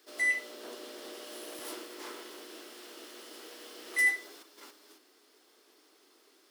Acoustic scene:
kitchen